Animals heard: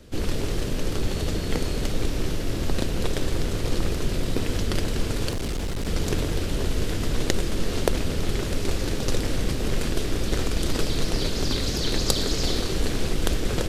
Black-throated Green Warbler, Ovenbird